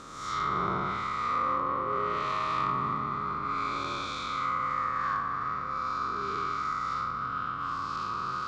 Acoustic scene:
restroom